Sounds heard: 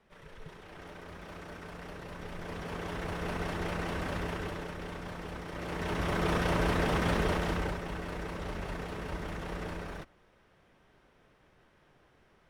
truck, motor vehicle (road), vehicle